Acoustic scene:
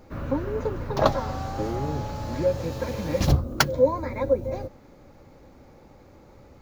car